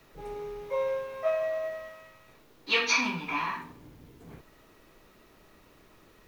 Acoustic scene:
elevator